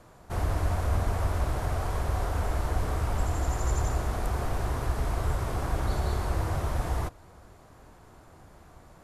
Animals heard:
Black-capped Chickadee